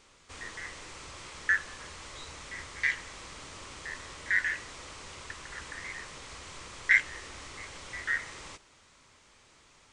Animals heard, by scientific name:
Boana bischoffi